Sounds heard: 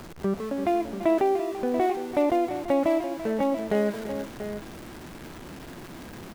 guitar, plucked string instrument, musical instrument, music